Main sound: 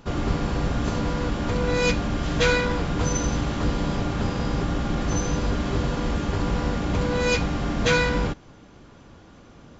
slide rail